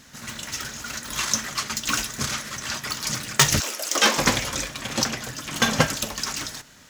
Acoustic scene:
kitchen